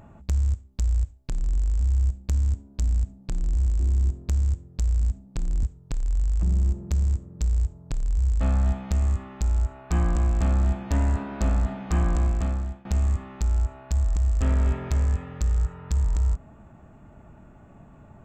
dramatic and minimalist theme with psychadelic salsa piano and some kind of sub dub bass
You can use the full version, just a piece of it or mix it up with 8 bar loopable chunks.
video, danger, game, electro, promise, music, bass, synth, loopable, pact, salsa, piano, loop, psychadelic, dramatic, drama, dub, phantom, sub, retro, theme, circus